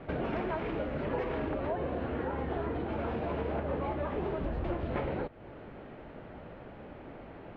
Students lunchtime
2014/11/23 - Alexandria, Egypt
12:30pm - University neibourghood.
Students having sandwiches for lunch.
XY Couple with windscreen